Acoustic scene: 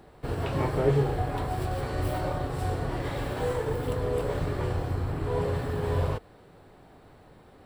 elevator